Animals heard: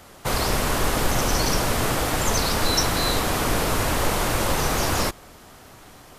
Mountain Chickadee